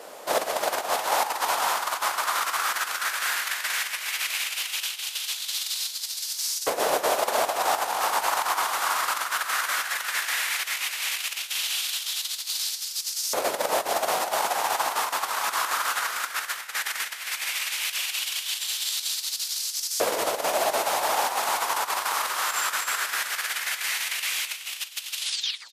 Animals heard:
Golden-crowned Kinglet